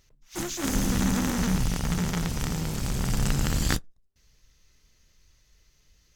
Balloon Deflate Short 5
Recorded as part of a collection of sounds created by manipulating a balloon.
Flap, Fart, Short, Deflate, Balloon